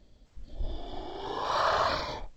dragon roar distressed 9
Dragon sound created for a production of Shrek. Recorded and distorted the voice of the actress playing the dragon using Audacity.
beast, distressed